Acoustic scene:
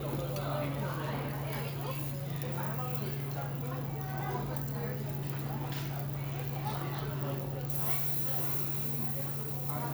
restaurant